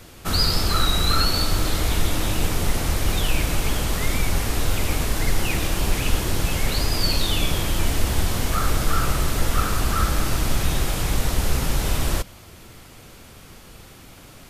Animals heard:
American Crow, Eastern Wood pewee, Veery